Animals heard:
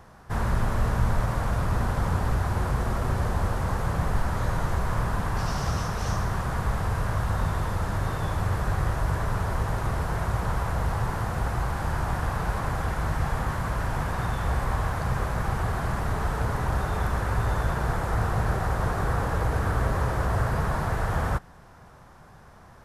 Gray Catbird